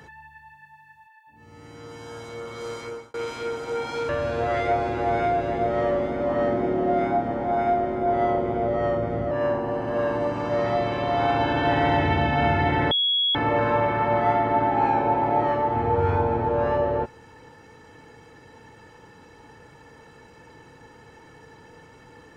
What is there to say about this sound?
SOUND NOISE SCAPE / DRONE created with 30 sec fragments of The NANO studio SYNTH in a specific chord line , endless random played in SOUNDSCAPE creator 1.3
1, CREATOR, DRONE, NANOSTUDIO, NOISESCAPE